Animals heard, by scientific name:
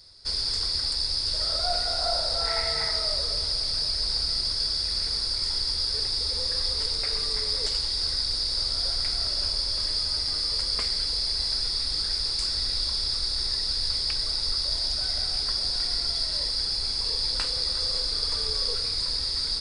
Boana albopunctata